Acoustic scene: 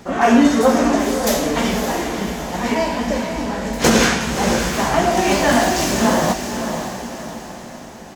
crowded indoor